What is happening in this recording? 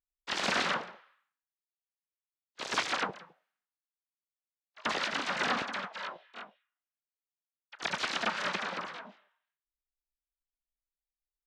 Faked volley of arrows released from a group of archers with long bows. The individual sound was modeled in Analog Box, replicated with variations, filtering, random triggering, and panning in yet another Analog Box circuit, and then two runs with periodic output were mixed together (in Cool Edit Pro), one shorter and one longer. Here are 2 shorter, denser firings, followed by 2 longer, more sporadic firings. Most of what you hear is the quick swoosh and the resulting hit on the wooden bow, with very little receding hiss from the fletching of the flying arrows. Remember, it's totally fake, so it may or may not be useful. This was in response to a request in a forum posting ( Volley of arrows sound needed ), which in a way is kind of a like a dare, though not formally, so I put it in my dares pack.
bow, archers, arrow, abox, volley, weapon, synthetic